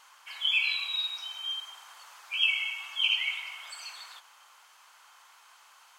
Birds recorded in Kitsilano, Vancouver
Used a nt4 to a sounddevices 722